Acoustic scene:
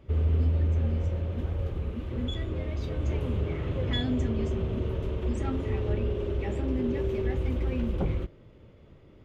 bus